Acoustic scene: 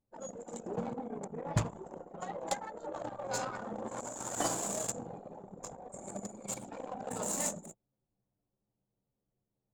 cafe